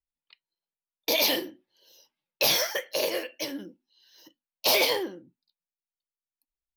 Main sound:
throat clearing